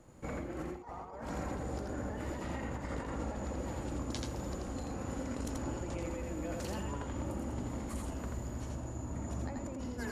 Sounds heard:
dog, domestic animals and pets, animal